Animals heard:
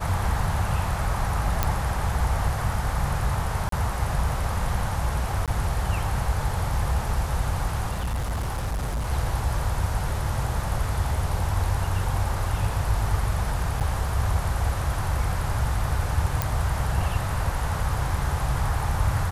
Baltimore Oriole